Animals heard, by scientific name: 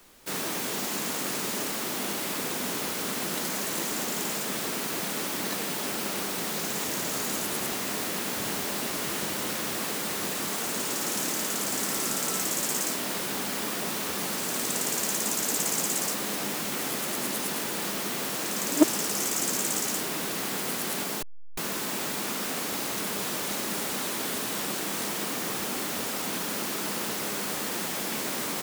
Chorthippus biguttulus